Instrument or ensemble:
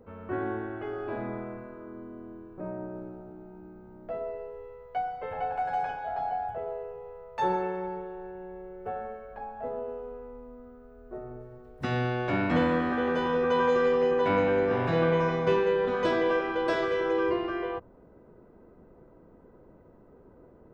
solo piano